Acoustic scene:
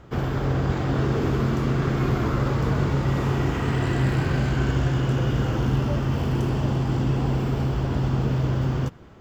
street